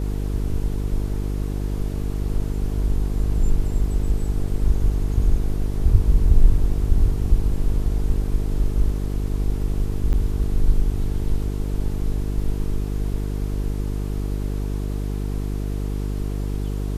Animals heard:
Golden-crowned Kinglet